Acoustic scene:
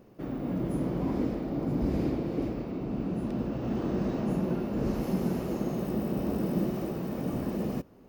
subway